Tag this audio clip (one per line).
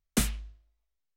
kit
hits
drum
noise
sounds
samples
idm
techno
experimental